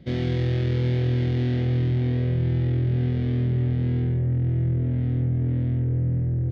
E (4th) string open, A (5th) string 2nd fret. Down strum.